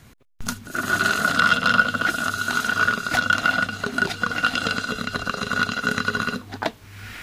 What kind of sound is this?
Slurping Thick milkshake out of straw
drinking, eat, OWI, slurp, slurping, straw, suck